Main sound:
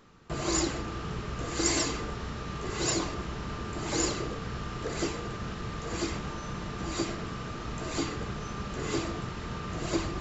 slide rail